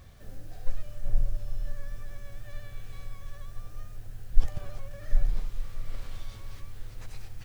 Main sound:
mosquito